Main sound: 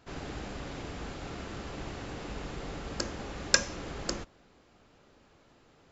valve